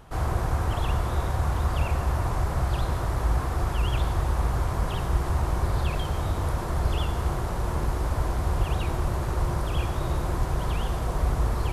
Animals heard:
Red-eyed Vireo